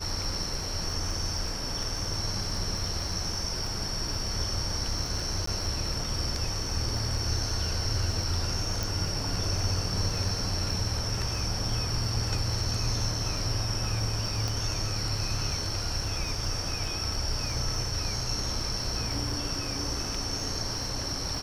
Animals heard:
Brown Jay